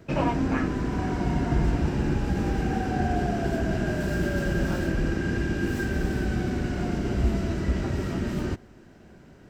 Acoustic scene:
subway